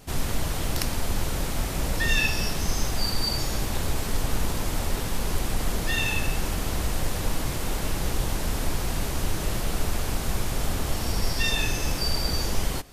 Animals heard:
Black-throated Green Warbler, Blue Jay